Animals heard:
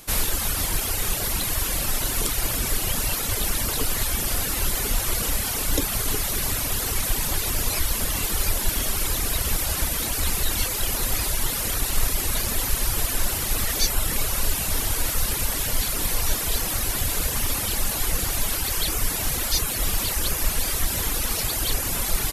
Hawaii Amakihi, House Finch